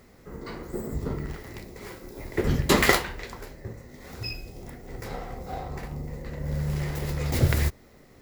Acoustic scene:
elevator